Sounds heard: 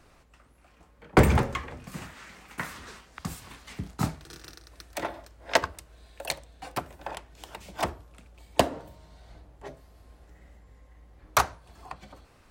coffee machine, door open close, footsteps